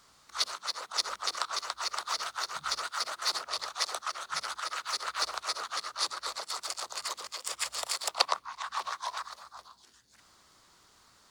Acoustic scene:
restroom